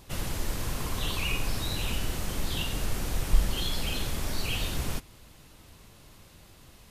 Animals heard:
Downy Woodpecker, Red-eyed Vireo